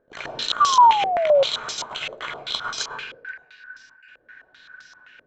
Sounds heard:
wood